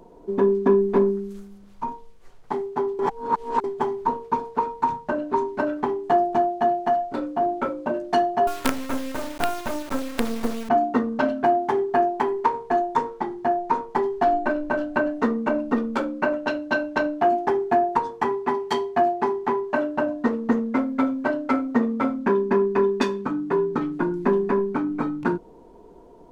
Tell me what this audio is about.
Javanese Angklung Music – Indonesia
Local Javanese musicians play folk music featuring angklung and voice. Recorded, in a village outside Borobudur, Java, Indonesia.
angklung, Asia, Bahasa, bamboo, Borobudur, Buddha, culture, field-recording, folk, folk-music, Hindu, Indonesia, Java, Javanese, local, music, percussion, singing, song, traditional, village, vocal, voice, xylophone, Yogjakarta